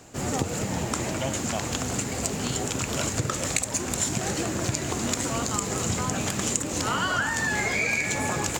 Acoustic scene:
park